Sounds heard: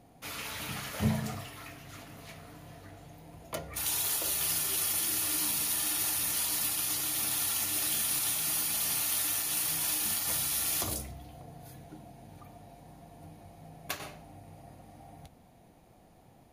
light switch, running water, toilet flushing